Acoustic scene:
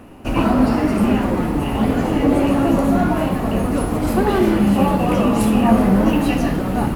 subway station